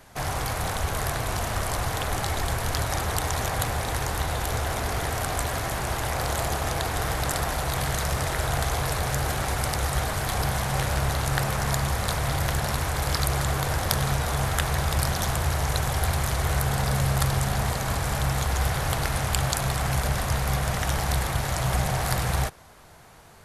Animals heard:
Blue Jay